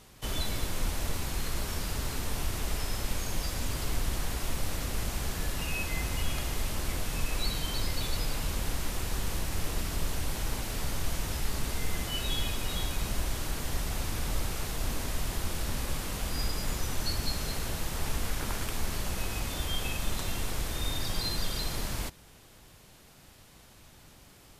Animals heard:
Hermit Thrush, Unknown